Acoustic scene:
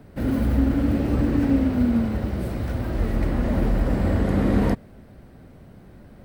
street